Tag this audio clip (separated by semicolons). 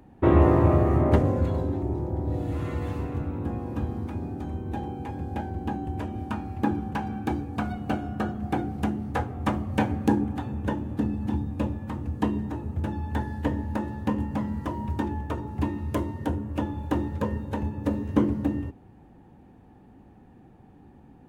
acoustic; effect; fx; horror; industrial; piano; sound; sound-effect; soundboard